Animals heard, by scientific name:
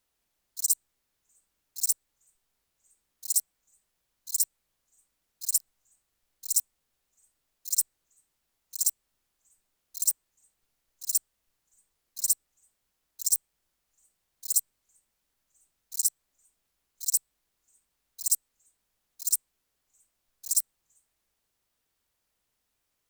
Pholidoptera transsylvanica